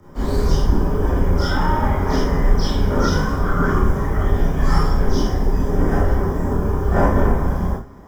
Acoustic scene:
residential area